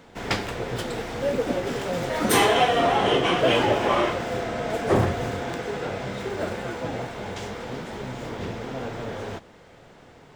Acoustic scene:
subway